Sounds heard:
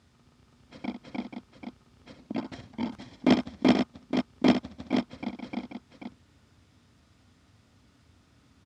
animal